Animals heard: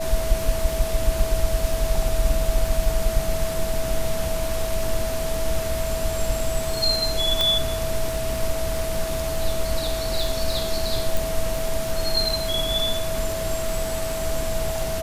Black-capped Chickadee, Golden-crowned Kinglet, Ovenbird